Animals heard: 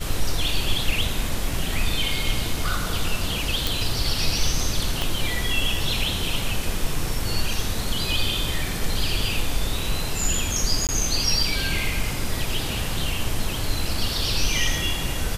American Crow, Black-throated Blue Warbler, Black-throated Green Warbler, Brown Creeper, Eastern Wood pewee, Ovenbird, Red-eyed Vireo, Wood Thrush